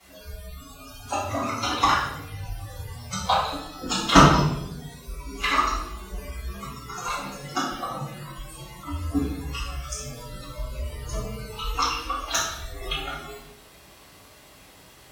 splashes splats
playing with a bottle of bio oil for watery sounds